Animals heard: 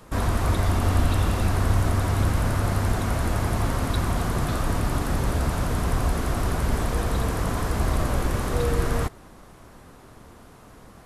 Mourning Dove